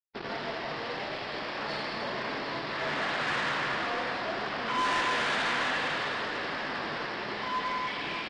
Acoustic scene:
subway station